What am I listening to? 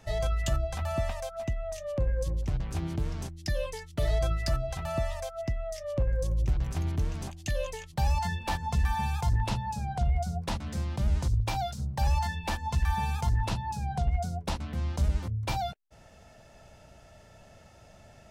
Fun music created with Soundtrack Pro
Music created with Soundtrack Pro. Do whatever you want with it!